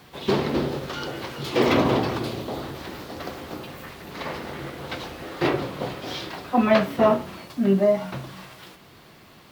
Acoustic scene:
elevator